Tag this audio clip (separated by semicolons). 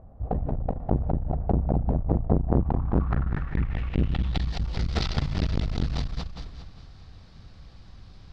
foley; table; trembling